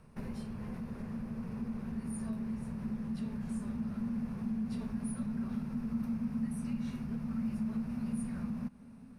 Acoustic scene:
subway